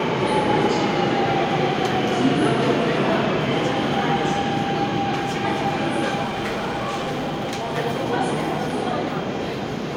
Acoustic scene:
subway station